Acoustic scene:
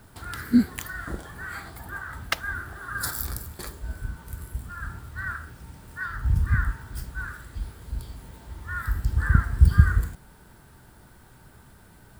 park